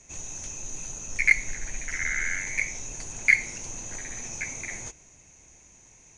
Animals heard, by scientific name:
Pithecopus azureus